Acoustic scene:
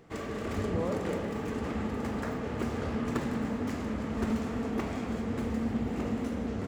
subway station